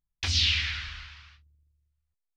Created by layering synths on Logic Pro X.